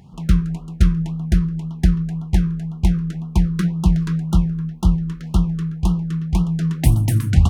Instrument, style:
drum kit, jazz